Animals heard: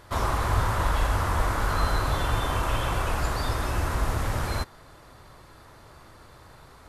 Black-capped Chickadee, Gray Catbird